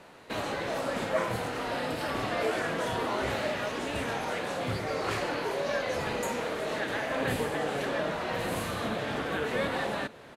Town Hall Ambience
Zoom H2N recording of people talking in big indoor hall in rural Manitoba, Canada.
Hall, Talking, Town